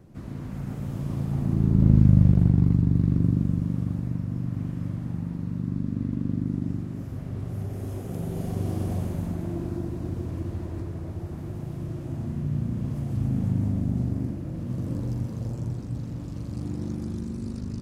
Field and Traffic
I think this was in Huntington Beach. A nice quiet field with light street traffic in the background.